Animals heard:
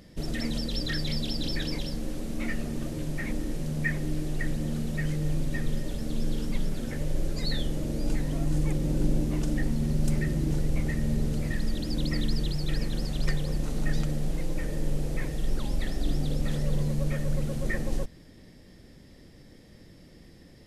Erckel's Francolin, Hawaii Amakihi, Warbling White-eye